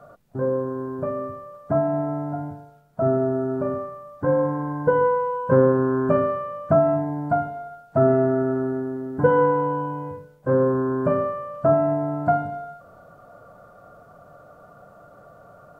Sample song 6
A school project piano sample!
6, piano, sample, song